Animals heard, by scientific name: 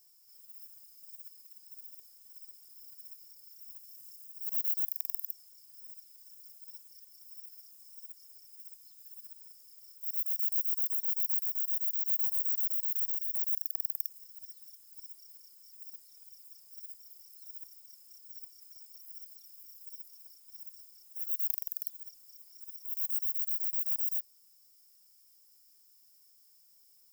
Platycleis affinis